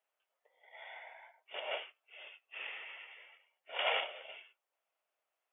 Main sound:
sniff